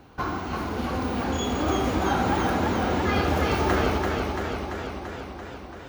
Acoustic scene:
crowded indoor